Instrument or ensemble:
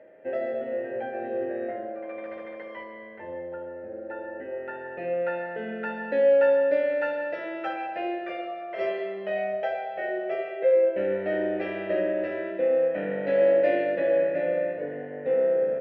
solo piano